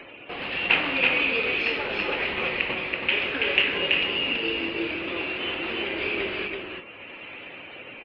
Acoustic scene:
subway station